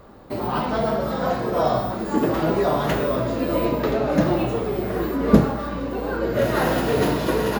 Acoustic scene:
cafe